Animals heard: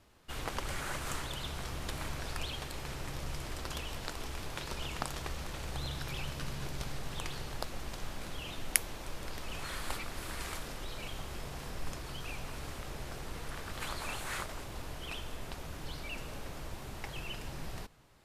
Red-eyed Vireo